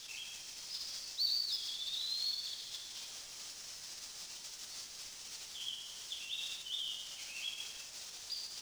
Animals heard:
Eastern Wood pewee, Hairy Woodpecker, Scarlet Tanager